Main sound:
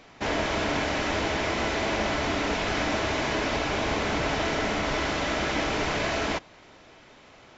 fan